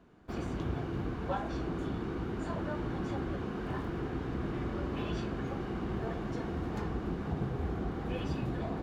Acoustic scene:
subway